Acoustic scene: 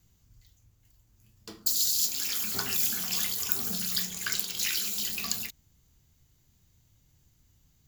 restroom